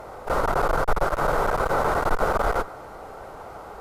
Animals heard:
Red-eyed Vireo